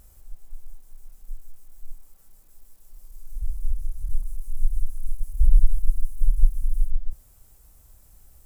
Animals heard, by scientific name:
Gomphocerippus rufus